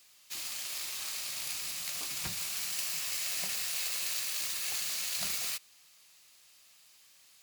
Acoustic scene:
kitchen